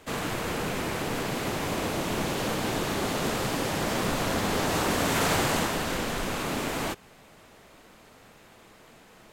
Recorded in Destin Florida
Close-up of waves rolling onto shore.